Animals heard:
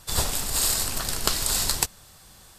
Black-capped Chickadee